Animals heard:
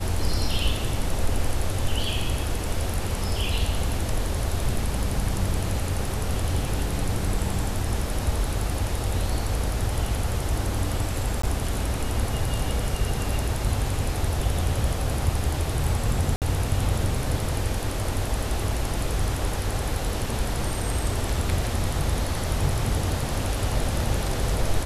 Red-eyed Vireo, Song Sparrow, unidentified bird